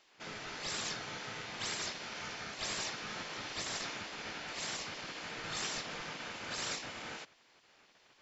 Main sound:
slide rail